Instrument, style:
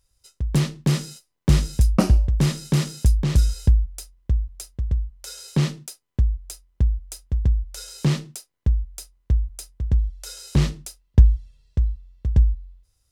drum kit, funk